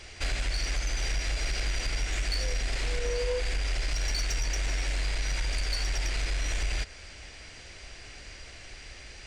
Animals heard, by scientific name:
Adenomera marmorata